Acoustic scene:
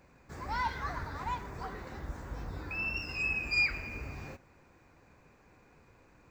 park